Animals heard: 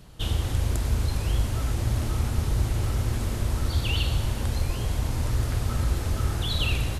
American Crow, unidentified bird